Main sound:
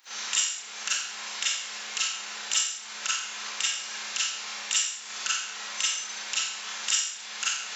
valve